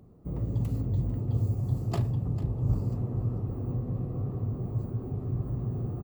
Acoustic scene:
car